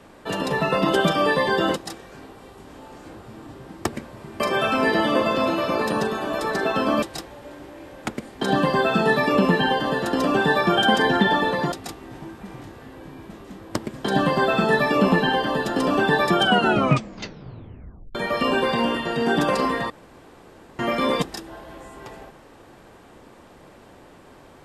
WOF slots5
Casino background noises, slot machine noises, clicking,